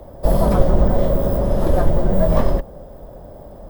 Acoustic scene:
bus